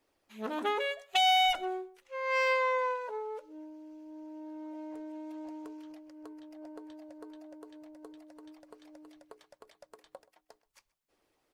An atonal lick on the alto sax, ending with a long tone.